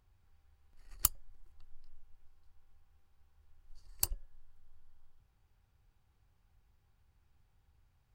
A quick recording of a desk lamp being turned on and off. No processing. Recorded with a CAD E100S into a Focusrite Scarlett 2i2.